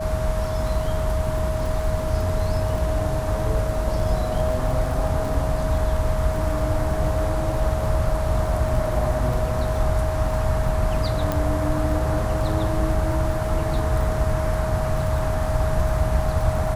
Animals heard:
American Goldfinch